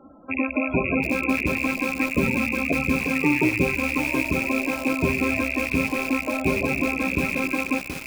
Epoch of War is a war theme looping sound with triumphant and cinematic feel to it. There are a few variations, available as Epoch of War 1, Epoch of War 2, and so on, each with increasing intensity and feel to it.
I hope you enjoy this and find it useful.